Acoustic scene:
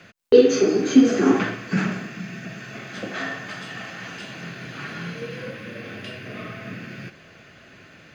elevator